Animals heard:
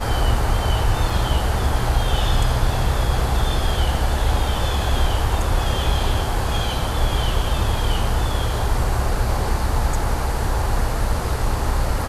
Blue Jay